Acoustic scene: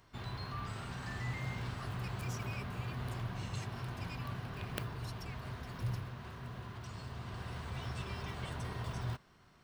car